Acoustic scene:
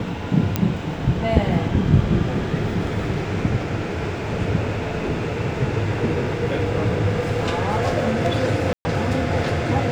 subway